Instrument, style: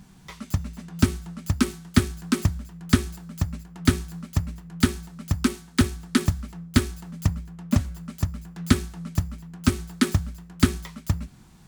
drum kit, rock